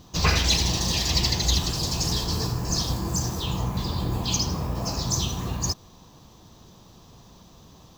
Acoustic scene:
residential area